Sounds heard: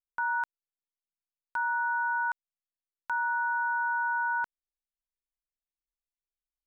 telephone, alarm